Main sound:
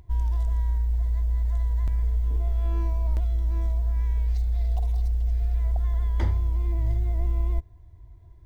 mosquito